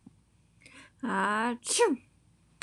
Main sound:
sneeze